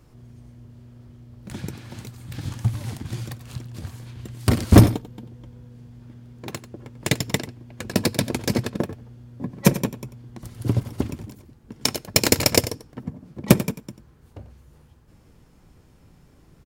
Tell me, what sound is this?
locked box
Banging open a trunk locked by metal lock